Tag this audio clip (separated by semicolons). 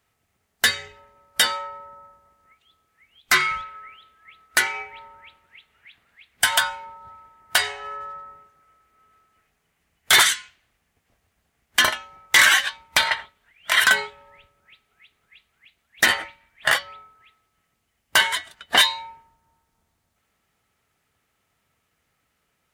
swing; clang; shovel; dig; whoosh; fight; hit